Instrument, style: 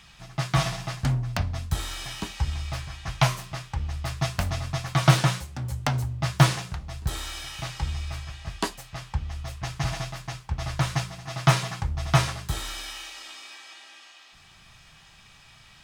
drum kit, latin